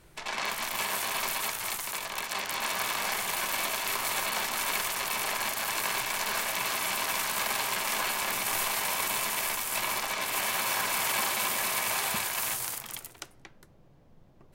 Grist Mill - Corn Down Hatch
hatch, flour, mill, grist, corn, fall, farm, industrial